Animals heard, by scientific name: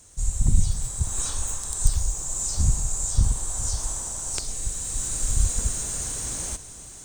Neotibicen latifasciatus